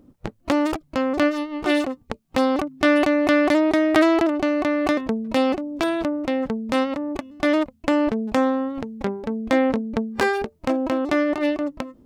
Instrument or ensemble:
acoustic guitar